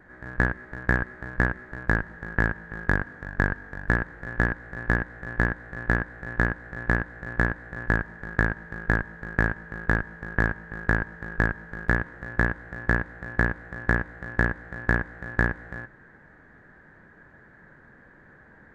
This is the intro-bassline that you need, if you wanna create or mix the electro-track "Happy Siren". This bassline fits to the next two Synths!!!
minimal, synth, bpm, electro-house, delay, 120, electro, bassline, house